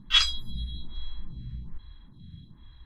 Sword slide 2
metal, slide, sword